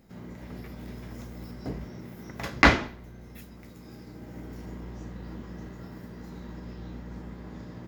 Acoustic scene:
kitchen